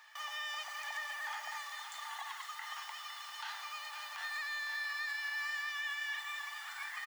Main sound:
mosquito